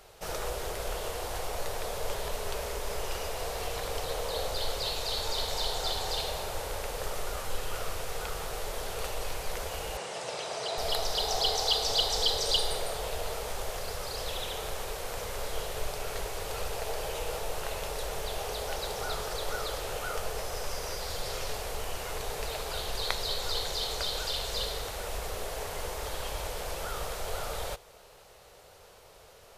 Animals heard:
American Crow, Chestnut-sided Warbler, Mourning Warbler, Ovenbird, Red-eyed Vireo